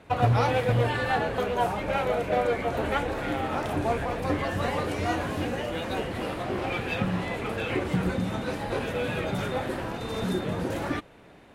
paro salud confusam 03 - tambores y carabineros
Unos carabineros se organizan por radio mientras suenan los ultimos tambores, en esquina mc iver con monjitas
crowd, people, gente, protesta, chile, policia, nacional, calle, ministerio, pacos, confusam, protest, street, salud, santiago, strike, paro, cops, carabineros